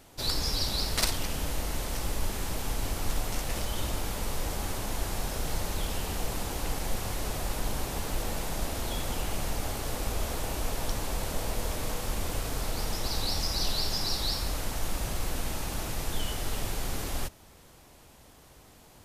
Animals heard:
Blue-headed Vireo, Common Yellowthroat